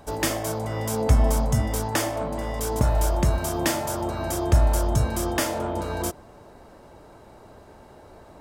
Newtime - electronic music track .
ambience, ambient, atmosphere, bass, beat, dance, effect, electro, electronic, loop, loopmusic, music, noise, processed, rhythmic, sound, synth, track, trip-hop, voice